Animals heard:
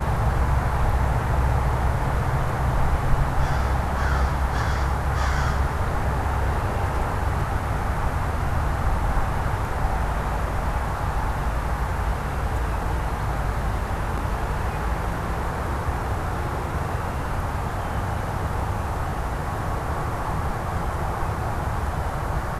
American Crow